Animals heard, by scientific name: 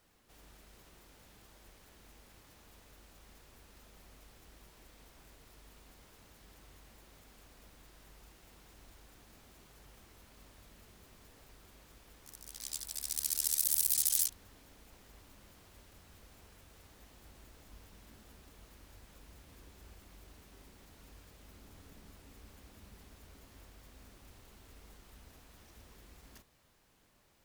Omocestus raymondi